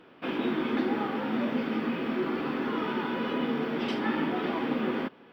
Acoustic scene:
park